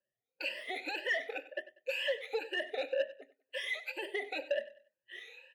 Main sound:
laughter